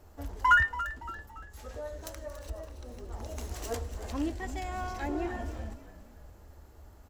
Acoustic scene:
crowded indoor